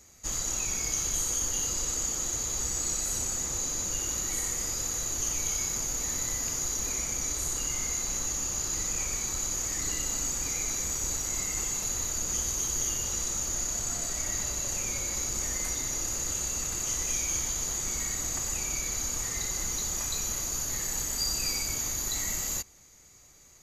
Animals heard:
Hauxwell's Thrush, unidentified bird